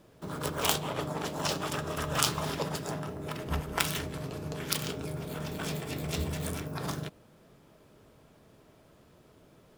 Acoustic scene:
restroom